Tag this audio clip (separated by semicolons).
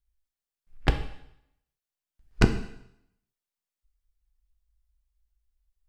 Punch; sound-effect; hit